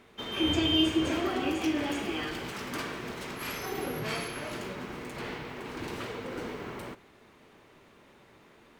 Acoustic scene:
subway station